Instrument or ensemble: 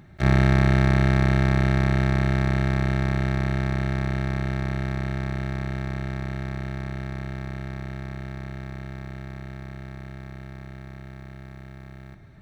clavisynth